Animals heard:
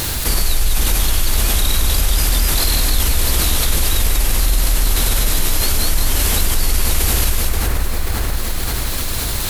Eurasian Skylark